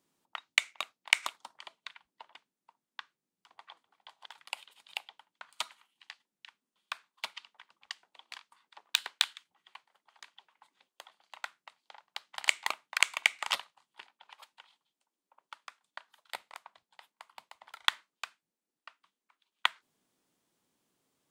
Recording of me playing video games on my xbox controller.